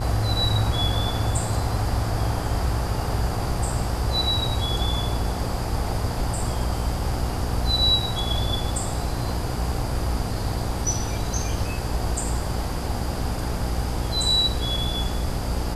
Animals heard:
Black-capped Chickadee, unidentified bird